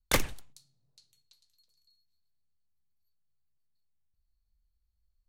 Pistol - perfect shot with silencer
I've created this sound for my project by layering a lot of sounds together, since I couldn't find the right sound here.
one-shot, perfect-shot, pistol, pistole, schalldaempfer, schuesse, schuss, shot, silencer, weapon